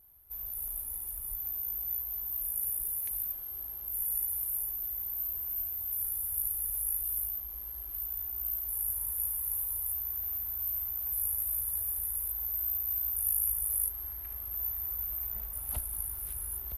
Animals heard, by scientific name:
Cyphoderris monstrosa